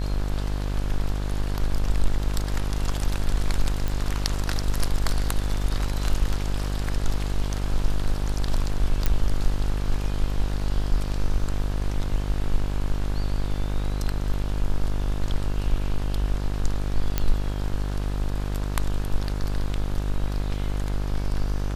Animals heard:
Eastern Wood pewee